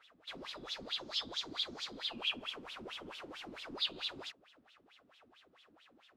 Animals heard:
Ovenbird, Red-eyed Vireo